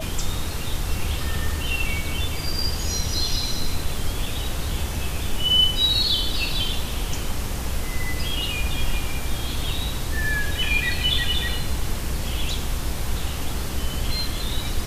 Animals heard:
Eastern Wood pewee, Hermit Thrush, Red-eyed Vireo